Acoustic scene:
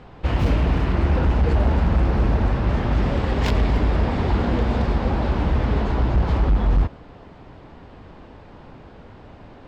street